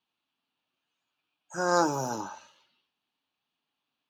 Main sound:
sigh